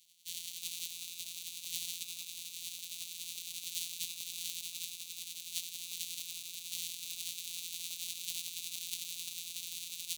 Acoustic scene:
park